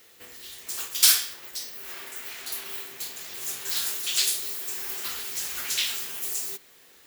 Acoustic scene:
restroom